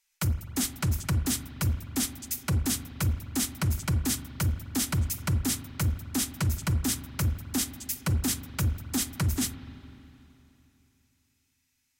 inline - drum-loop-hard-02
172 bpm hard drum and bass drum loop.
drumnbass, drum, dnb